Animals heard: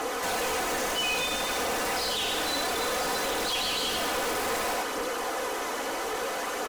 Hermit Thrush, Red-eyed Vireo, Wood Thrush